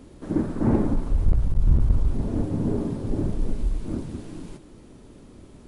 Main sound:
thunder